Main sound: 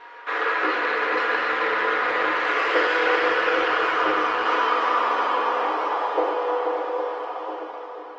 slide rail